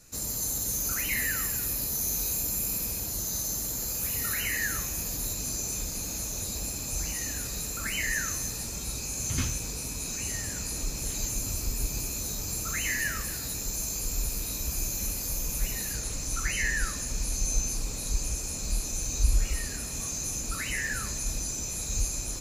Birds and bugs and other sounds at night in the mountains near Dominical, Costa Rica. Recorded December 2015 with an iPhone.